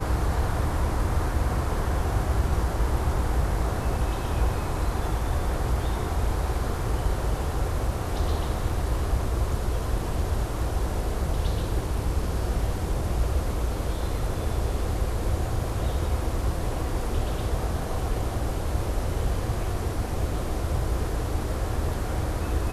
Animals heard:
Tufted Titmouse, Wood Thrush, unidentified bird